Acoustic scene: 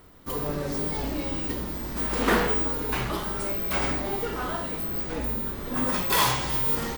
cafe